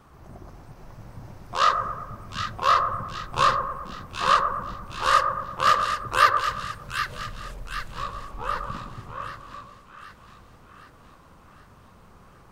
Common Raven - Yellowstone National Park
a recording from the sound library of Yellowstone national park provided by the National Park Service
nature, raven, call, common-raven, bird, field-recording